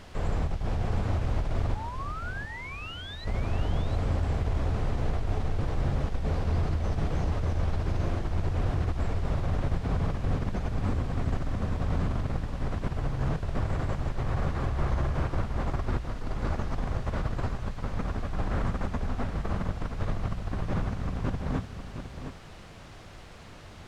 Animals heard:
Black-capped Chickadee